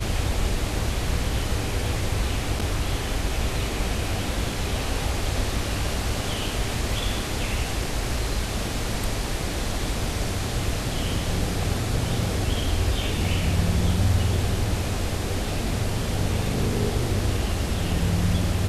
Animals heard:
Scarlet Tanager